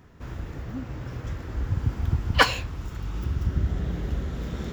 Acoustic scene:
street